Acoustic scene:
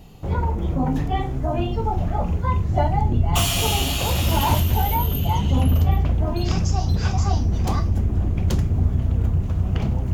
bus